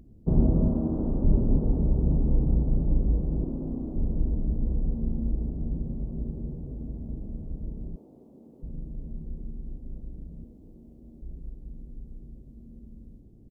Alien Planet 2
lo-fi, planet, fx, alien, abstract, future, sounddesign, sound-design, organic, soundeffect, sfx, strange, sci-fi